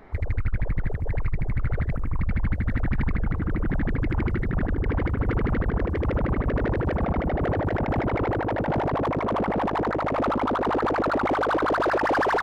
Analog bubbles 1
Kind of a "long analog bubblebath". Made with Waldorf Pulse routed through a Sherman Filterbank, some serious knob-twisting is applied (Filter freq, resonance, LFO speed, etc.)
analog, noise, electronic, long